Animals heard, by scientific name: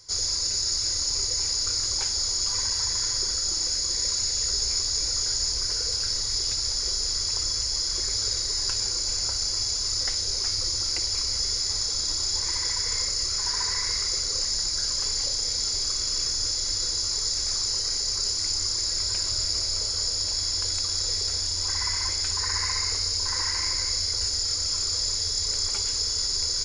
Boana albopunctata